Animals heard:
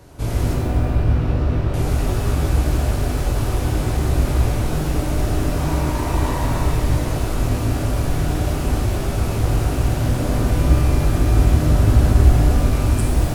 unidentified bird